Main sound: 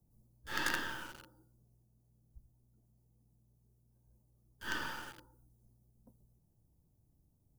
sigh